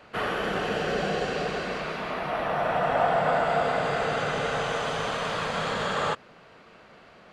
mosters of the abyss (PS)
Isn't Paulstrech a wonderfull program? Demons seem to talk angrily backwards in this sound stretched with Paulstretch.
demon, devil, evil, guttural, horror, paulstretch, processed, scary, streched-sounds, supernatural, synthetic, synthetic-vocal